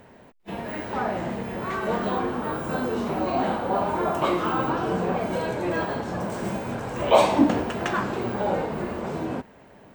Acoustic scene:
cafe